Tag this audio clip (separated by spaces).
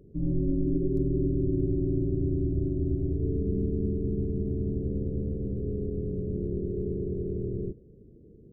soundscape sampled bell synth electronic chime glockenspiel